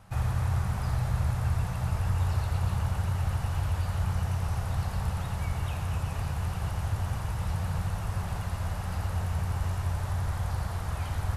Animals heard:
Baltimore Oriole, Northern Flicker